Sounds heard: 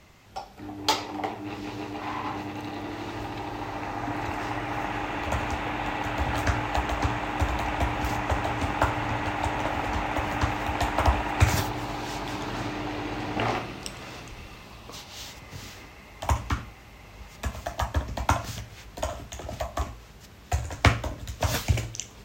keyboard typing